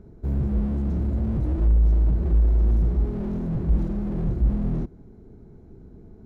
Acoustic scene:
restaurant